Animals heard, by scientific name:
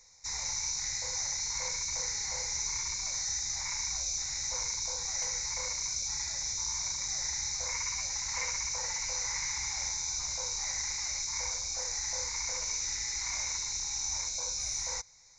Boana albopunctata, Boana lundii, Physalaemus cuvieri